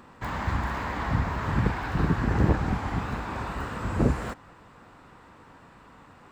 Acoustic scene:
street